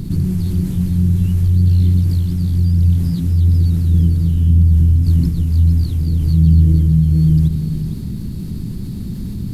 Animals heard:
Eurasian Skylark